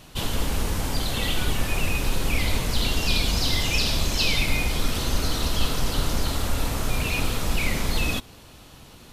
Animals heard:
American Robin, Ovenbird, Red-eyed Vireo, Wood Thrush